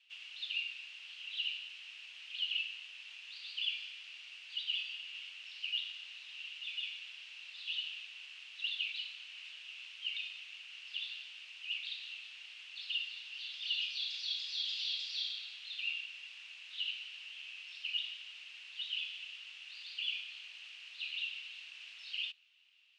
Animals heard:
Ovenbird, Red-eyed Vireo